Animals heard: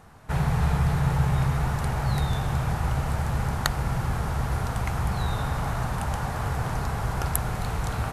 Red-winged Blackbird